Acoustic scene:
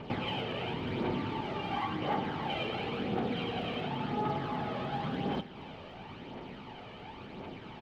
subway station